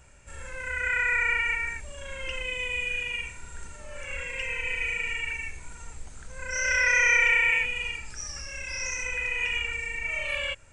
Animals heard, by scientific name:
Leptodactylus podicipinus, Physalaemus albonotatus